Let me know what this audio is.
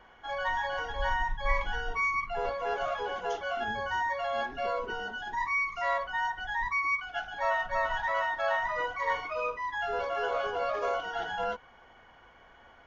field recording from automaton theater, clock